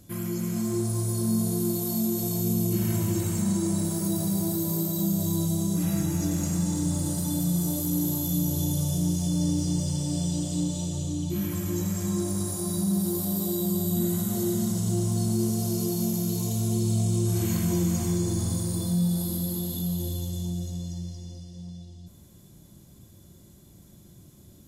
Live - Space Pad 04
Live Krystal Cosmic Pads